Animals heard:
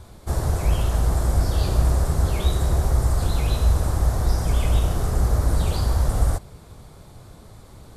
Red-eyed Vireo